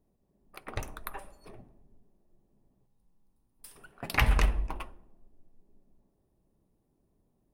Doors, glass door, frame door, open, close, reverb, door creaking
creak, door, frame, glass, squeak, wood, wooden